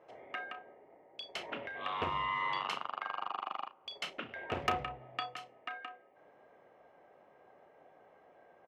Produced for ambient music and world beats. Perfect for a foundation beat.